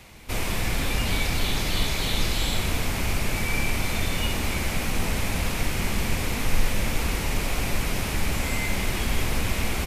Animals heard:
Brown Creeper, Hermit Thrush, Ovenbird